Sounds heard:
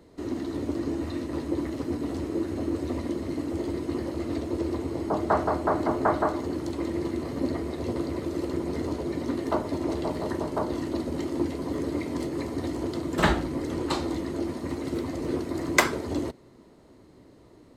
coffee machine, door open close